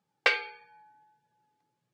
The sound of a metal folding chair's back being flicked with a finger.